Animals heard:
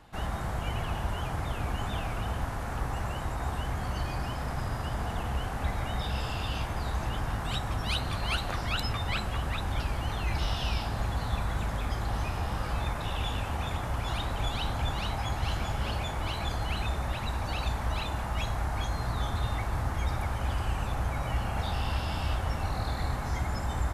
Black-capped Chickadee, Gray Catbird, Northern Flicker, Red-winged Blackbird, Song Sparrow, Tufted Titmouse, White-breasted Nuthatch